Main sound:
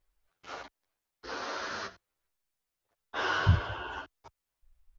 sigh